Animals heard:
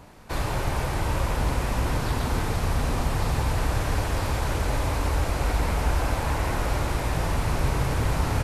American Goldfinch